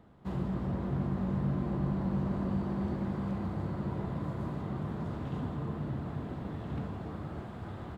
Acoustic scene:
bus